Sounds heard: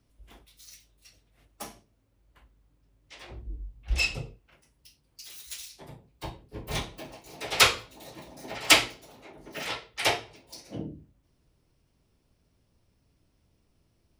door open close, keychain, light switch